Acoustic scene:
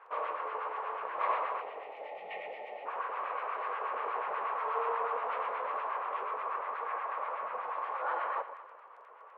cafe